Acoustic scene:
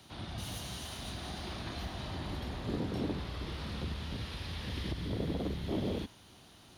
street